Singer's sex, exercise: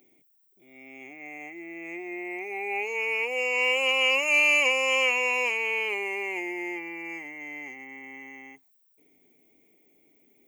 male, scales